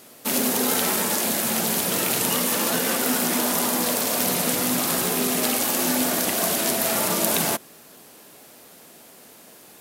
Recorded the fountain at Kahala Mall. Recorded with an iPhone with Voice Memos. Some mall ambience can be heard as well.
kahala, mall, water, ambience, fountain